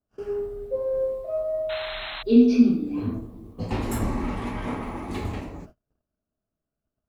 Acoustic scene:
elevator